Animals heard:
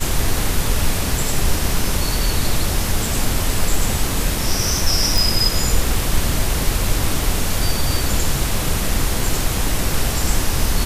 Black-throated Green Warbler